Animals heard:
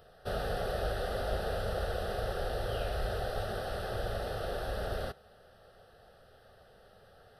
Veery